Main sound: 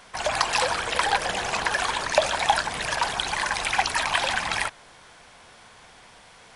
stream or river